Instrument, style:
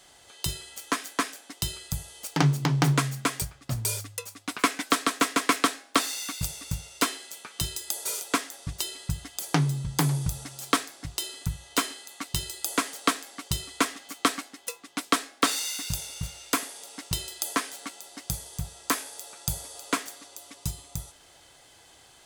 drum kit, latin